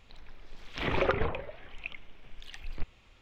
bolivar going underwater
this is what it sounds like when you stick a hydrophone in the water
bubble, hydrophone, bubbles, water, underwater, submerged, bubbling, crunch